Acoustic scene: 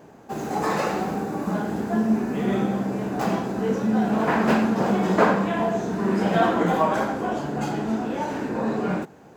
restaurant